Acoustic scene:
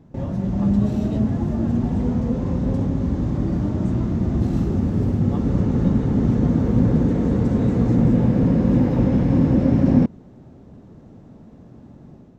subway